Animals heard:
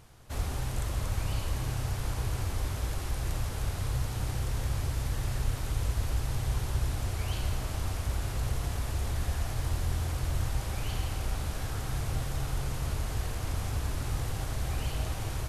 Great Crested Flycatcher